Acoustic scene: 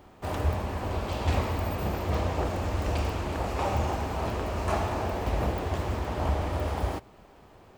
subway station